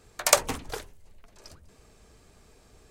Somewhere in the fields in belgium we found a big container with a layer of ice. We broke the ice and recorded the cracking sounds. This is one of a pack of isolated crack sounds, very percussive in nature.
break, crack, crunchy, ice, percussive